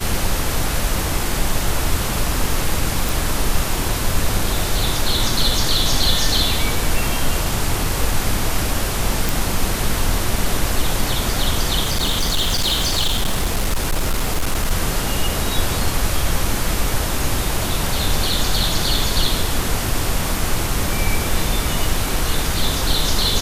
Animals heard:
Hermit Thrush, Ovenbird